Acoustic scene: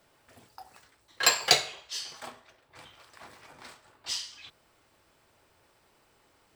kitchen